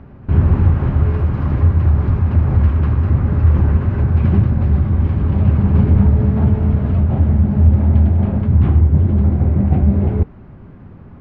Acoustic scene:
bus